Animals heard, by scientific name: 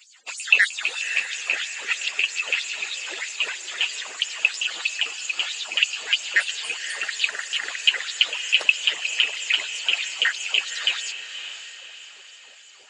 Boana bischoffi, Boana leptolineata, Elachistocleis bicolor, Scinax perereca, Sphaenorhynchus surdus